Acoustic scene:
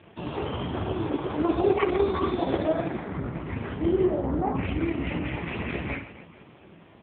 residential area